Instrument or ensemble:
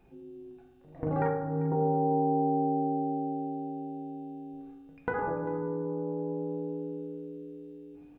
electric guitar